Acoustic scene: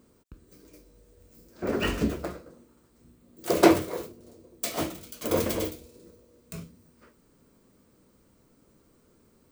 kitchen